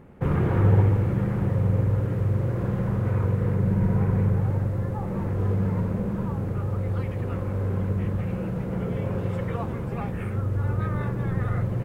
One of the most iconic sounds of all time that people enjoy. The sound of a powerful Merlin's and Griffon engines by Rolls-Royce, great sound to mix into films
soundscape, mix some bombs and guns blasting The aircraft come in for a day show off at Anglesey... have fun. Would be nice to hear what you come up with.